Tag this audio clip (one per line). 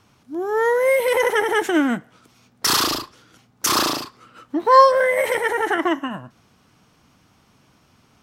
animal
horse
whiny
call